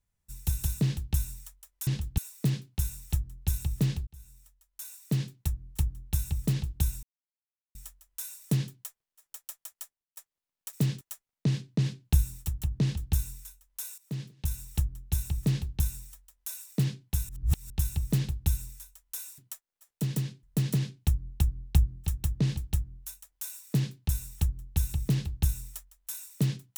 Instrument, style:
drum kit, hiphop